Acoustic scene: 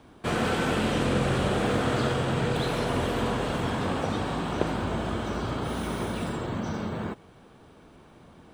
residential area